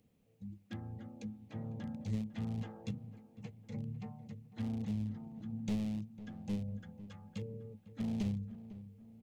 20090109 guitar playing
guitar, songs